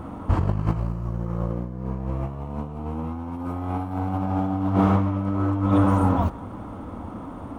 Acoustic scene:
street